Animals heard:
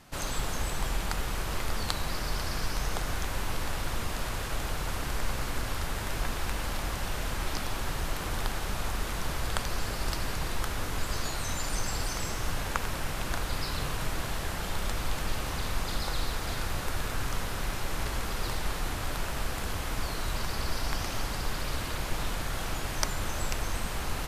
American Goldfinch, Black-throated Blue Warbler, Blackburnian Warbler, Ovenbird, Pine Warbler